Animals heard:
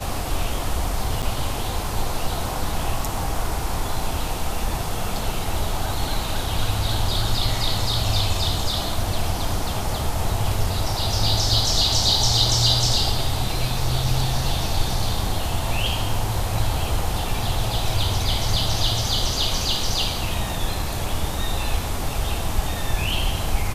American Crow, Blue Jay, Eastern Wood pewee, Great Crested Flycatcher, Ovenbird, Red-eyed Vireo